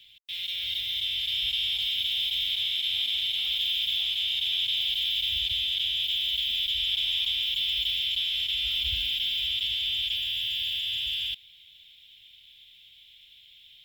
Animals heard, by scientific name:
Diceroprocta grossa